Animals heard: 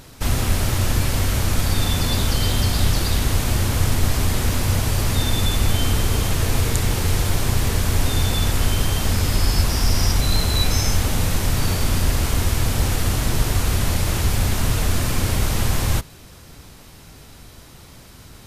Black-capped Chickadee, Black-throated Green Warbler, Ovenbird